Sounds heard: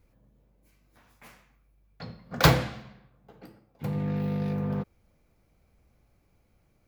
microwave